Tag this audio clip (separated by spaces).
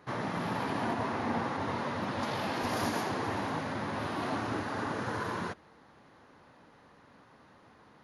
ambient ambient-noise background background-noise car city firenze florence noise